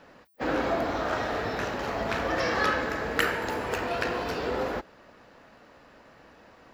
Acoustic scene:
crowded indoor